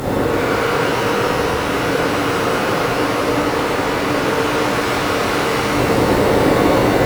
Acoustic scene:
subway